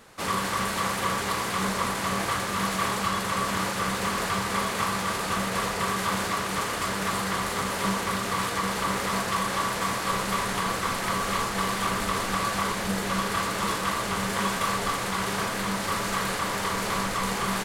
Ambi at the inside of a modern windmill with elevator going up and down.